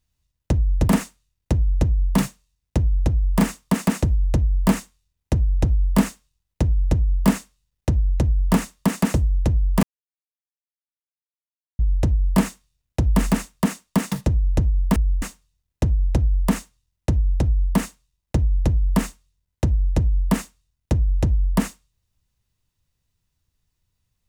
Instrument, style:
drum kit, rock